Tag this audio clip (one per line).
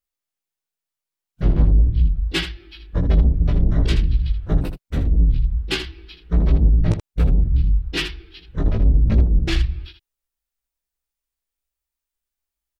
slow
drum
what
beat
music
good
groovy